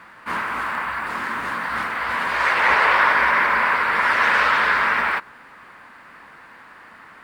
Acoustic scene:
street